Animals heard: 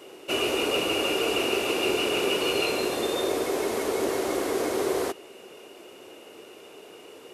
Black-capped Chickadee